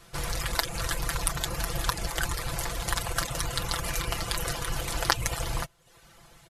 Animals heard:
Wood Thrush